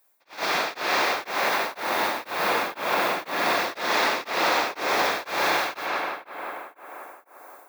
sea-waves
Stereo recording of waves on a sandy beach, recorded from the shelter provided by some rocks, with a faint engine hum from a large ship in the far background. Tide was about one hour after turn and coming in. Recorded across an estuary. Average level about -18dB. Recorded using H2 Zoom with front microphones (90 degree). 6dB of amplification in Audacity.
estuary, field-recording, beach, tide, beach-sound, waves, sea